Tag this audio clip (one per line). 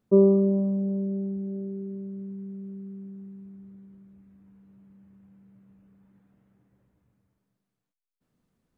acoustic
flickr
guzheng
kayageum
kayagum
koto
pluck
string
zheng
zither